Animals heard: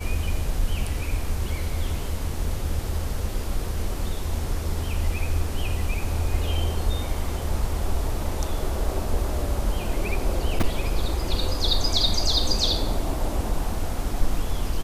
American Robin, Hermit Thrush, Ovenbird